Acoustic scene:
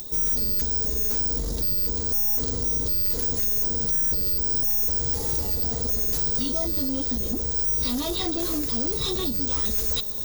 bus